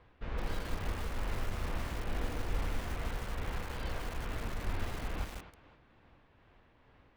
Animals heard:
Hawaii Amakihi, Japanese Bush Warbler